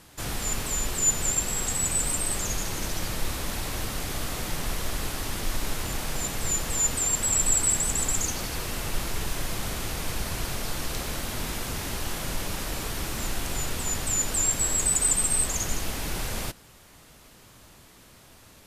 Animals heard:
Golden-crowned Kinglet